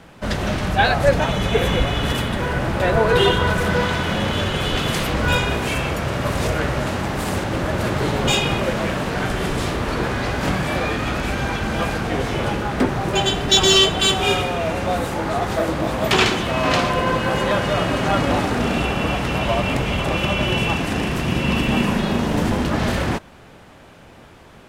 The streets of Cairo